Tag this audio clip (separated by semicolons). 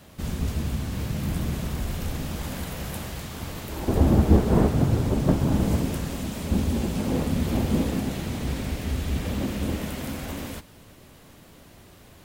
thunder; rain